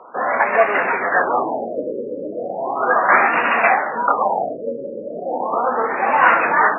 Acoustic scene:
restaurant